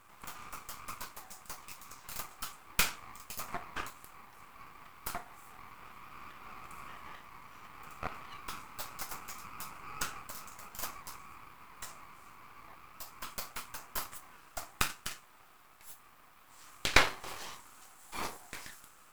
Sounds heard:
keyboard typing